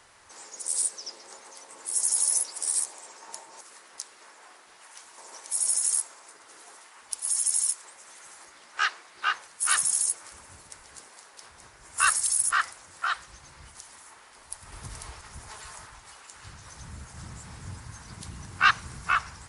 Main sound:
lawn mower